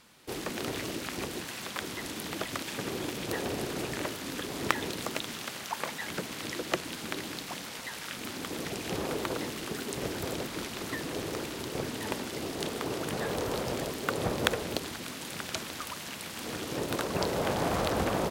Rainy day in the marshes of Donana, S Spain. Distant bird calls, raindrops on the windscreen over the mics, and wind rumble. Sennheiser MKH60 + MKH30 into Shure FP24 preamp and Olympus LS10 recorder. Decoded to Mid Side stereo with free Voxengo VST plugin